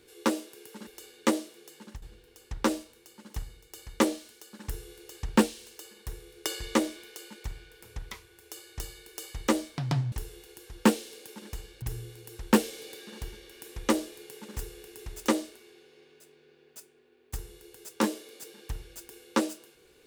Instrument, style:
drum kit, rock